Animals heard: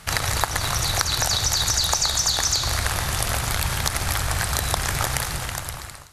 Black-capped Chickadee, Ovenbird